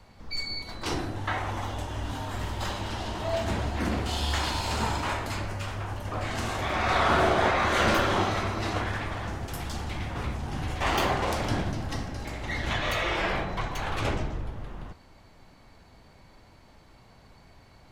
Old Garage Door Closing [Outside]
garage door opening - recorded from outside